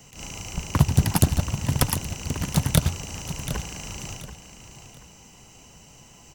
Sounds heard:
typing, domestic sounds and home sounds